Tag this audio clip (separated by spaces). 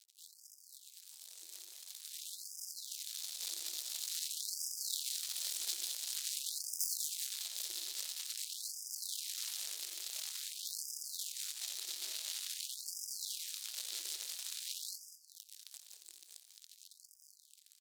Airport ambience environment field-recording people relaxing ttsvoice voice